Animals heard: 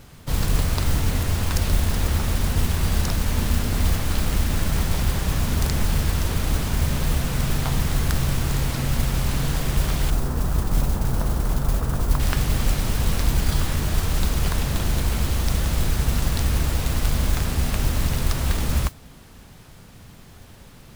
Hairy Woodpecker